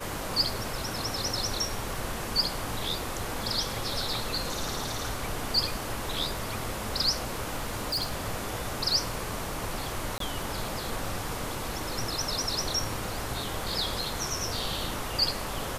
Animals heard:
Dusky Flycatcher, Fox Sparrow, MacGillivray's Warbler